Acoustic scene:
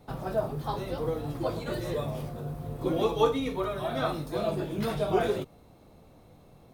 crowded indoor